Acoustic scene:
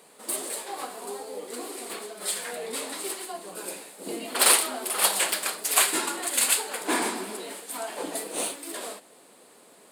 kitchen